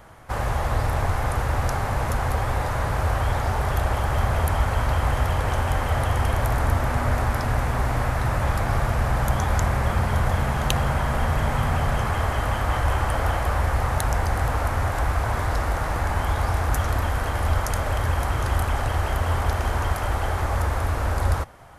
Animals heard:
Northern Cardinal